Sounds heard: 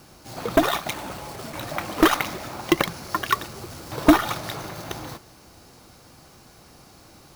ocean, water